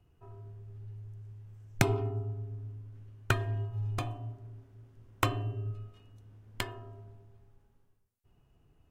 Metal Fire Escape
This sound is of a palm striking the steps of a fire-escape to create a ringing tone
palm, aip09, strike, stairs, fire-escape, banging, stanford-university, stanford, metal